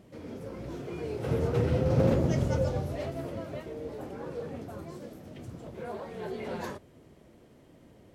120731 Venice AT Vaporetto F 4824
A Venetian vaporetto, or water-bus, leaving a station and proceeding down the canal, recorded from inside, featuring tourists talking in many languages, motor and docking noises.
These are some recordings I did on a trip to Venice with my Zoom H2, set to 90° dispersion.
They are also available as surround recordings (4ch, with the rear channals at 120° dispersion) Just send me a message if you want them. They're just as free as these stereo versions.